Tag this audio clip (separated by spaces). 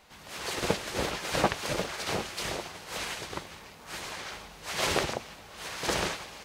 Foley Movement Cloth Rustle